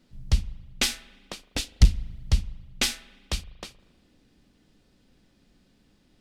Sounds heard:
drum, drum kit, percussion, musical instrument, music